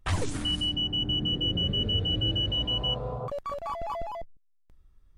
Shield recharging
electricity, nano, charging, armor, game, video, recharging, reloading, loading, future, Shield